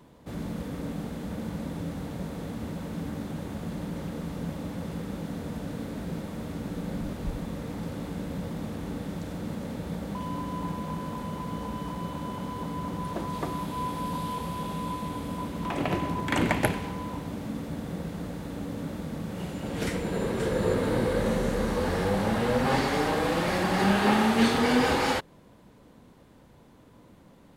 Subway arriving and leaving at Station (Hamburg)
This recording was done at "U-Bahn Buckhorn" in Hamburg at night by Axel S. and me with a Zoom H2n.